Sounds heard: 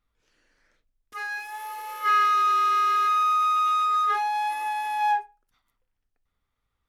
wind instrument and woodwind instrument, musical instrument, music